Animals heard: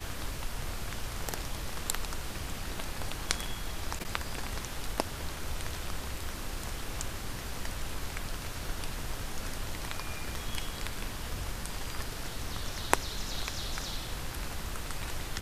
Hermit Thrush, Ovenbird